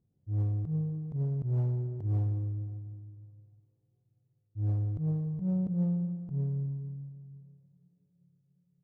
The MANDALORIAN - Woodwind Inspiration
Got some inspiration from THE MANDALORIAN iconic sound.
Made with a woodwind instrument.
KEY = F#
air, curious, harmonies, Mandalorian, meditative, smooth, sympathetic-tones, Wood, Wooden, Woodwind